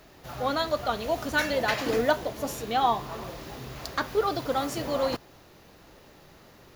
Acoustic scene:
restaurant